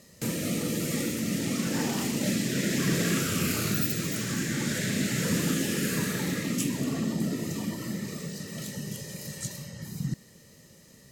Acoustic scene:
street